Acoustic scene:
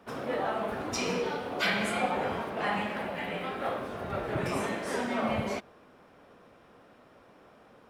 subway station